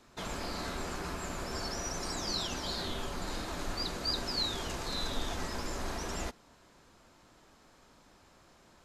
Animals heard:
Rufous-collared Sparrow, Yellow-backed Oriole